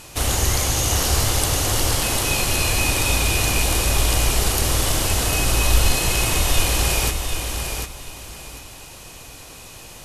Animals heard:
Tufted Titmouse